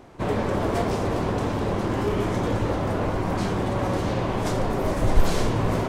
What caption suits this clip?
Mono recording of an announcement plus some ambience at the train station Gare du Nord in Paris. I recorded this on a wednesday afternoon in April. The recording was done with a Sennheiser ME64 mono mic and a Fostex FR-2 field recorder.